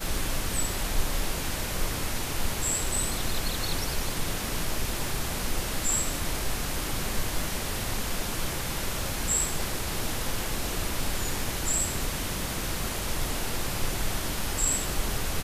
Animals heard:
Golden-crowned Kinglet, Red-breasted Nuthatch, Yellow-rumped Warbler